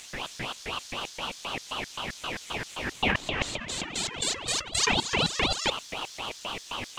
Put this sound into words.
two small mechanical sirens recorded with a h2 recorder in a factory building. one siren is very close, the other in a remote place. you can also hear the sound of a door and ambient noise.